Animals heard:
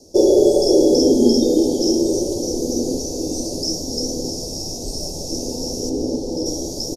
Amazonian Grosbeak, Hauxwell's Thrush, Plain-winged Antshrike